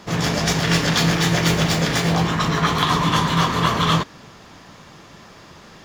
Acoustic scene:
restroom